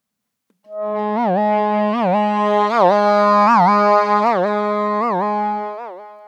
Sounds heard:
wind instrument and woodwind instrument, musical instrument, music